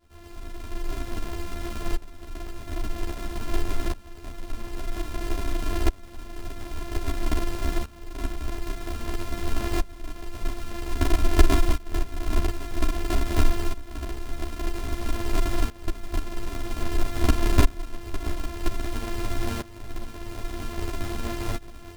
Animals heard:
Northern Cardinal, Song Sparrow